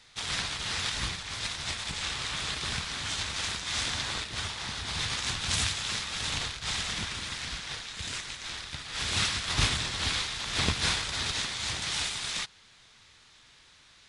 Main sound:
fire